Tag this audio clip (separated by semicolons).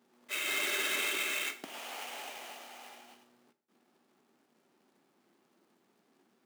liking; gas